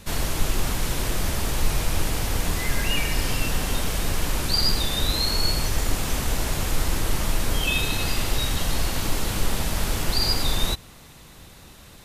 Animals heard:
Blackburnian Warbler, Eastern Wood pewee, Hermit Thrush, Wood Thrush